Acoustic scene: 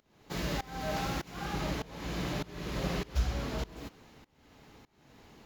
cafe